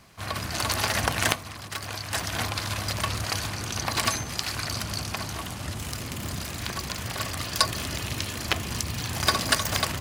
Bicycling Onboard Trail
Trail, Onboard, Bicycling